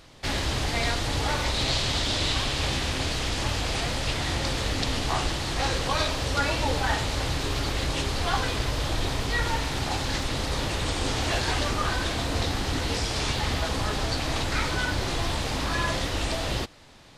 Bobcats pacing and hissing/growling recorded at Busch Wildlife Sanctuary with Olympus DS-40.
ambient, bobcat, cat, hiss